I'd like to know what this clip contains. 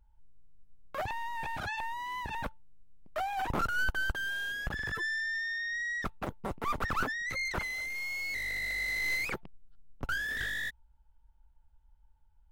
I was just goofing around on my crackle-box, connected to a contact
microphone. Contact mic went into my mixer and after that straight to
my computer. Used "Chainer" to run the signal through some vst-plugins (DFX geometer and Murder).
This part is very noisy, the little box is screaming and howling.